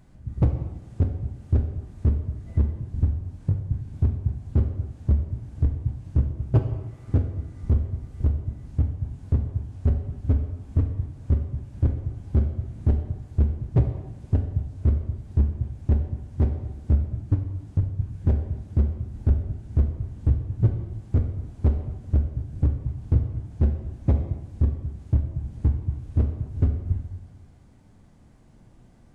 Irregular Heartbeat
Real heartbeat of a sixteen year old male (tall slender build). It is irregular, fast, and loud. This one minute cassette tape recording was done with a microphone on the chest over the tricuspid valve region near the left sternal border.
heart, heart-beat, irregular